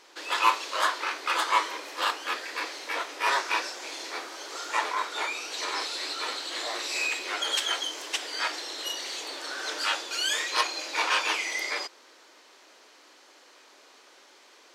saz flamingos
A small group of flamingos calling, with grackles in the background.
aviary, exotic, flamingos, tropical, waterfowl, zoo